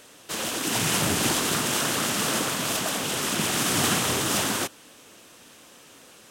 Sailing boat, bow wave (close perspective)
Bow wave of a ~8m sailing boat in calm water, close micing. No sounds from the sail (could just as well be a motor boat depending on what you layer the sound with ;) )
There is also recording with a more distant perspective of the bow wave.
boat, bow-wave, close, sailing, sailing-boat, sea, water, waves